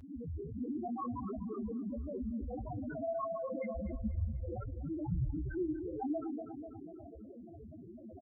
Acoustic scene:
crowded indoor